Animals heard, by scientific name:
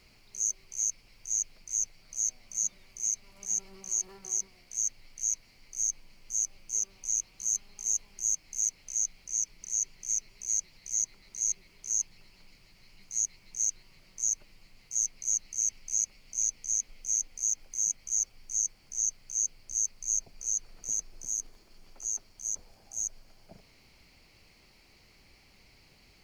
Eumodicogryllus bordigalensis